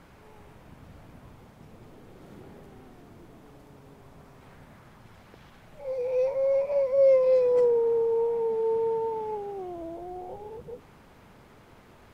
Grey Seal
Young gray seal on the beach of beautiful heligoland in the german north sea looking for his mom. Recorded with a Sennheiser MKE600 and a Rode Blimp with a Dead Wombat using a Tascam DR100 MK2